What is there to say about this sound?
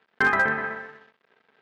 I made these sounds in the freeware midi composing studio nanostudio you should try nanostudio and i used ocenaudio for additional editing also freeware
bootup, clicks, startup, click, intro, sound, bleep, application, intros, effect, sfx, desktop, event, game, blip